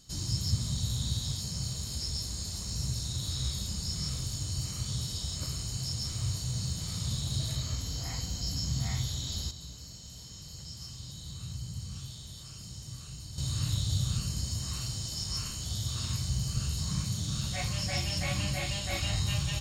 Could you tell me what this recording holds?
Forest near Calakmul, Campeche, Mexico
Night sounds near Mayan ruin Calakmul in southern Mexico.
field-recording, insects, nature